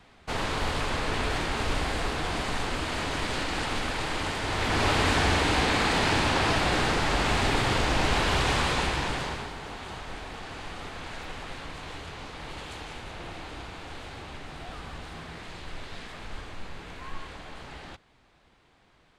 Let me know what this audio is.
cars on wet street stereo
Noise of cars on the street after rain. M-m-m... no... small rain is falling.
Recorded: 2012-10-19 09 pm.
XY-stereo variant.
Omsk, Russia, West-Siberia, cars, city, door, noise, rain, street, wet-door, wet-street